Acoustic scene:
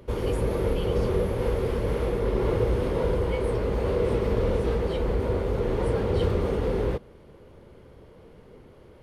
subway